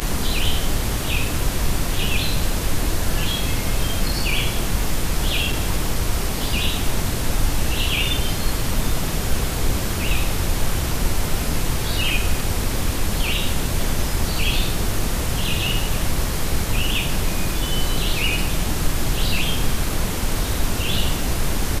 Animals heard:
Hermit Thrush, Red-eyed Vireo